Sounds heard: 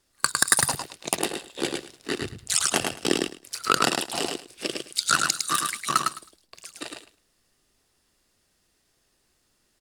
chewing and mastication